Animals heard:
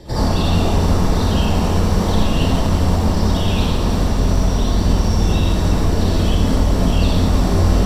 Black-throated Green Warbler, Hairy Woodpecker, Red-eyed Vireo